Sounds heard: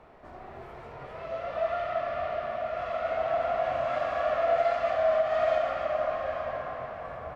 race car and auto racing, car, motor vehicle (road), vehicle